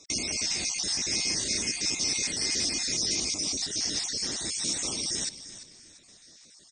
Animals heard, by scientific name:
Psaltoda plaga